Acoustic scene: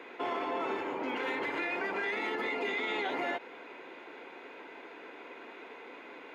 car